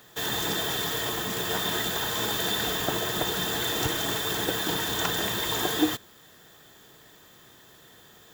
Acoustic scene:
kitchen